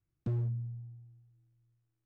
Low floor tom punk
My floor tom hit with no muffle.
punk, live, rock, drums